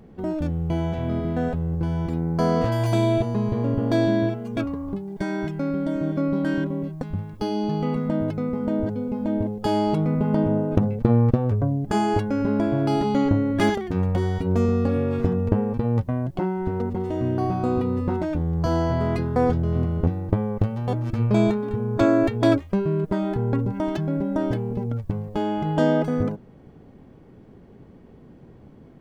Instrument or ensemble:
acoustic guitar